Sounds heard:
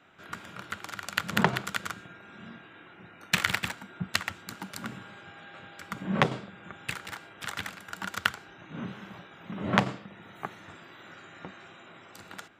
keyboard typing, wardrobe drawer open close